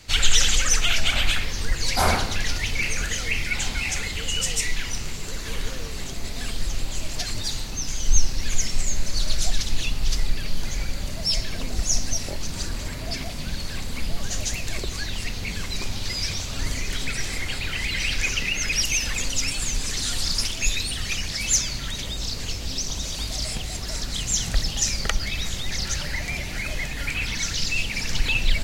In nature park Mwere, Uganda, early morning.